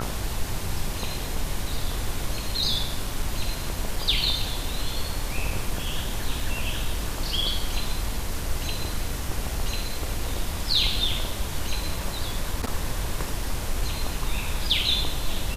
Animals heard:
Blue-headed Vireo, Eastern Wood pewee, Scarlet Tanager